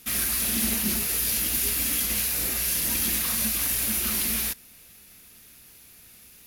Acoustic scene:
kitchen